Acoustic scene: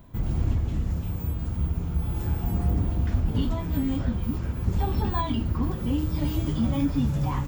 bus